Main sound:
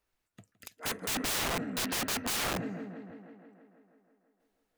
throat clearing